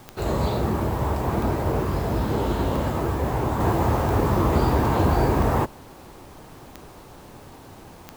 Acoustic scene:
park